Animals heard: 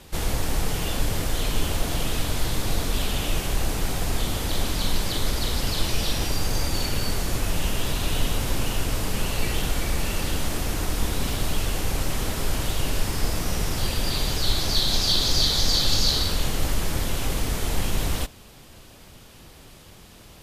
Black-throated Green Warbler, Ovenbird, Red-eyed Vireo